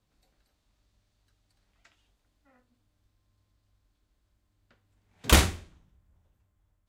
Tilt Train Door Open/Close 1B
Recording of a manual door being opened and closed on a tilt train.
Recorded using the Zoom H6 XY module.
opening, slam, train, close, door, open, closing